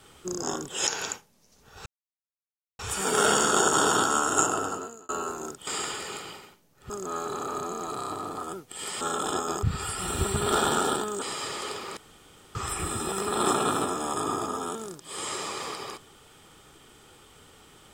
The sound of breathing with bronchitis
bronchitis, darth, breathing, vader